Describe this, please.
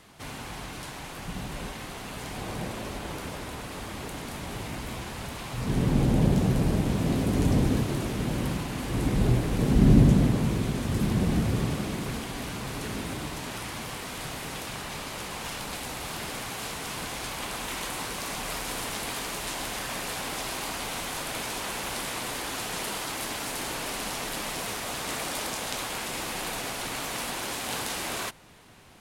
session of heavy rain and thunders at the city